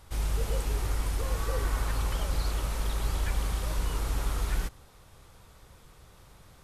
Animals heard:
Red-eyed Dove